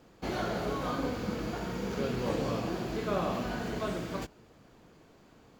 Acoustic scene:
cafe